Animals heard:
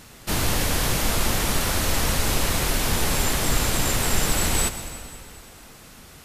Golden-crowned Kinglet